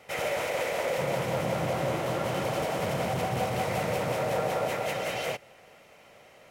A sound like a teleport-beam in startrek
Very futuristic
ufo, tractorbeam, scifi, beamme, outerspace, up